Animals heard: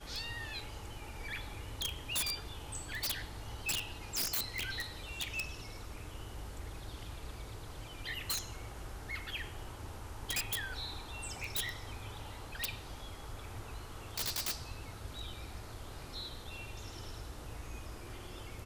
Eastern Towhee, Gray Catbird